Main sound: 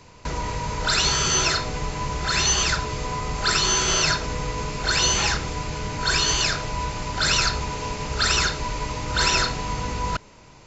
slide rail